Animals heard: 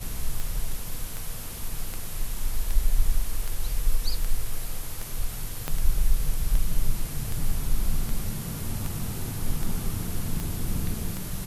Hawaii Amakihi